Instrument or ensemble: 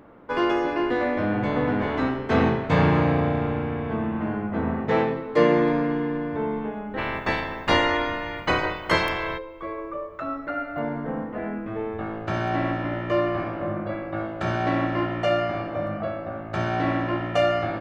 solo piano